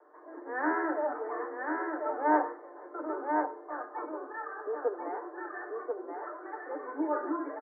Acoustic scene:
crowded indoor